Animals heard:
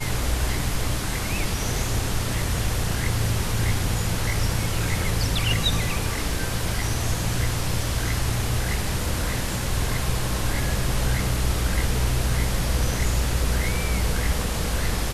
Buff-throated Saltator, Dusky-capped Flycatcher